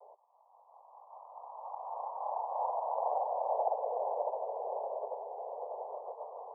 Lunar Downlifter FX 4
For house, electro, trance and many many more!